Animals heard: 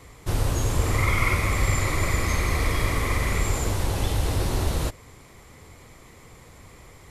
Cedar Waxwing